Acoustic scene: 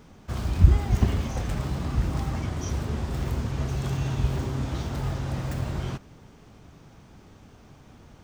residential area